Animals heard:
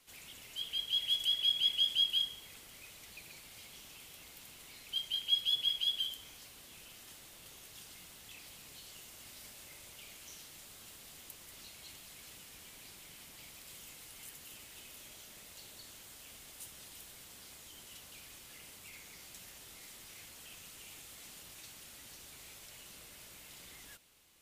Black-collared Apalis